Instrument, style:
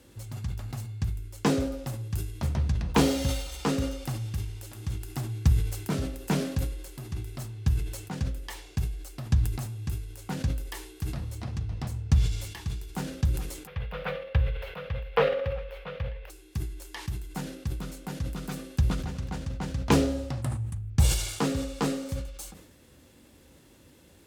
drum kit, afrocuban